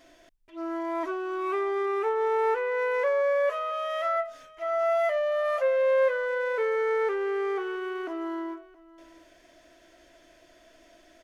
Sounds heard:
wind instrument and woodwind instrument, musical instrument, music